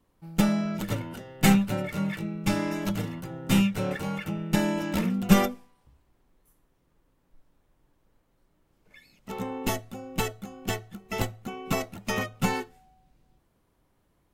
acoustic guitar
guitar, c, chords, acoustic, major, chord, clean